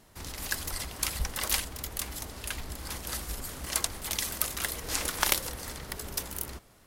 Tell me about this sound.
Branch snaps
Branches snapping and cracking